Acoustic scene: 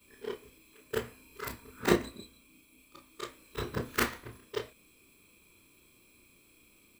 kitchen